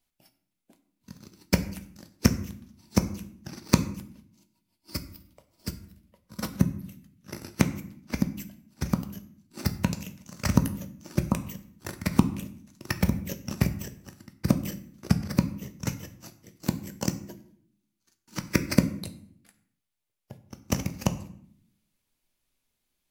Blade on wood